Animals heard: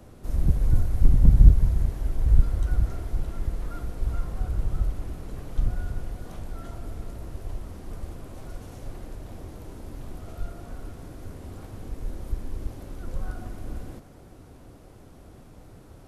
Canada Goose